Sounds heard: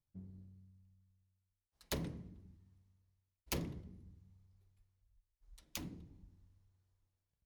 slam, door, domestic sounds and home sounds